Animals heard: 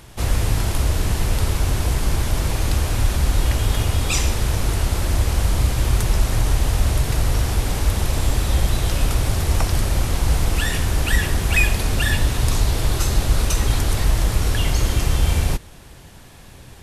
Gray Catbird, Veery, Yellow-bellied Sapsucker